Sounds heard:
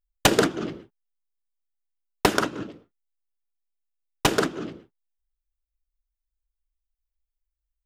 gunshot and gunfire, explosion